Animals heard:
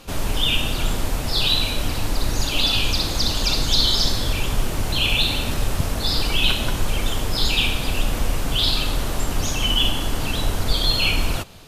Black-capped Chickadee, Ovenbird, Red-eyed Vireo